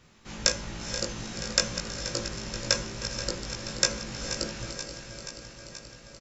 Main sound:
valve